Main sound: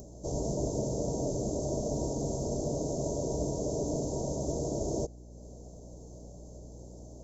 fan